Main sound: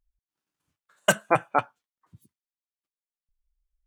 laughter